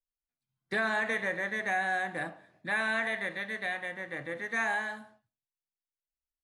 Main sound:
sigh